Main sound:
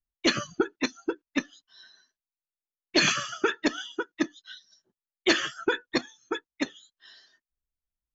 cough